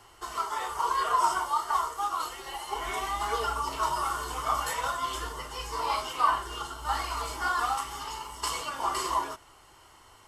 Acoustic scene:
crowded indoor